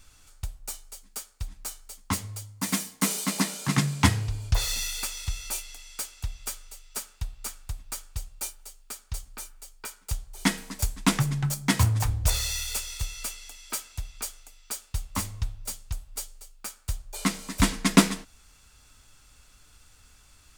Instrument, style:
drum kit, neworleans